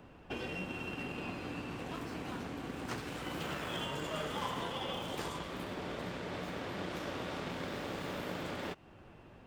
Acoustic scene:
subway